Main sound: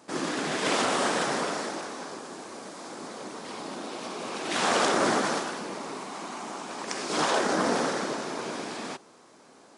waves